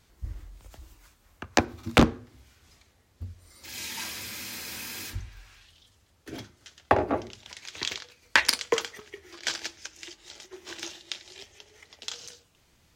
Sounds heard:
footsteps, running water